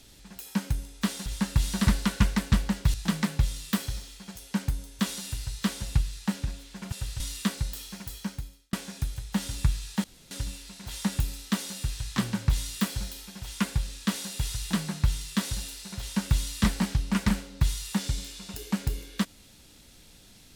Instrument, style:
drum kit, afrobeat